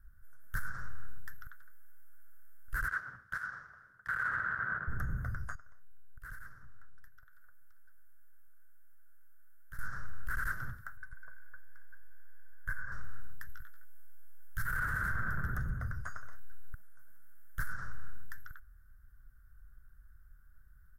day at the range
This is a homemade sound recording. I used sound effects created by myself and put them together in this recording. It is supposed to represent a shooting range, with the sounds of a .50 cal anti-materiel rifle, an m16 on 3-rounds burst, a Desert Eagle .50 AE, and a 9 mm pistol. features loading sounds as well.